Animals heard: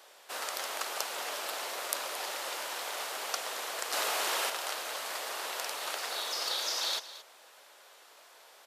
Ovenbird